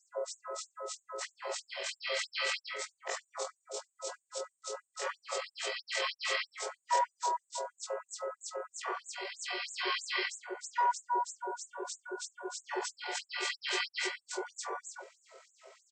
Piano Loop good for any back drop